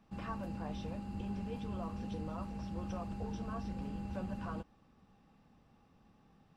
Glasgow safety demo 060716
06.07.2016: around 2:00 p.m. Airport in Glasgow - on the plane. General atmo/noise of the safty demo on the plane. Recorder - zoom h1, no processing.
field-recording, boarding, noise, plane, safty-demo, take-off, airplane, transportation